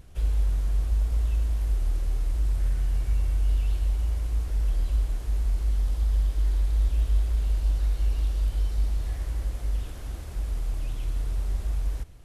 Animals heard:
Red-eyed Vireo